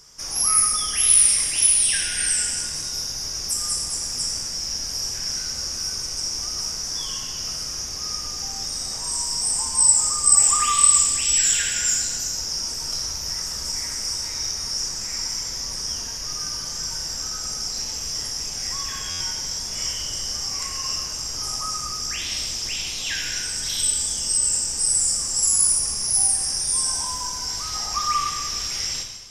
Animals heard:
Black-spotted Bare-eye, Collared Trogon, Gray Antbird, Screaming Piha, Thrush-like Wren